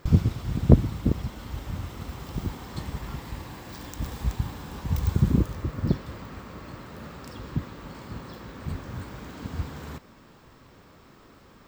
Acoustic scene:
street